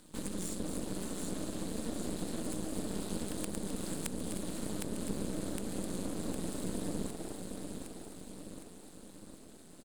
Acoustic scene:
car